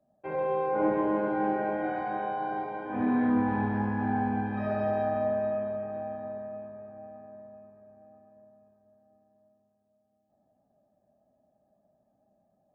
ghost piano 3
This is the original bridge, more emphatic and with a more agitated moving line.